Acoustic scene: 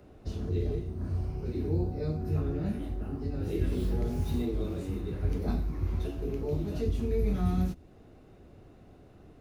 crowded indoor